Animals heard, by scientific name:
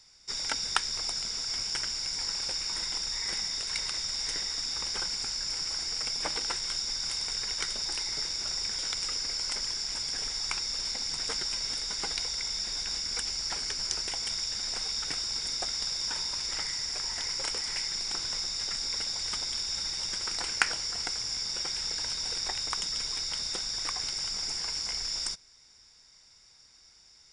Boana albopunctata